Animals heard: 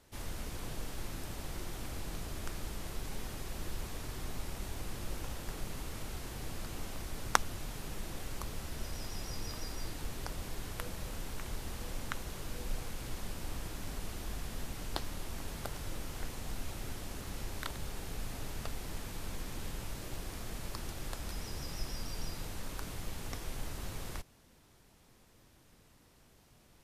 Yellow-rumped Warbler